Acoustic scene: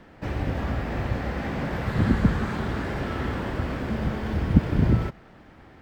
street